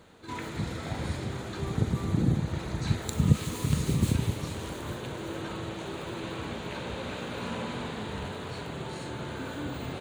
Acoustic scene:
street